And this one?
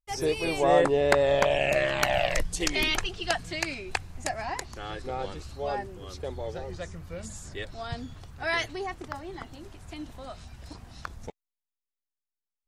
Recorded on an MP3 player using the voice recorder. Recorded at the Concord RSL Women's Bowling Club on a Sunday. Sound of people complementing bowler on their bowl.
ambient, australia, bowls, english, field, grass, lawn, recording, sport, talking, voice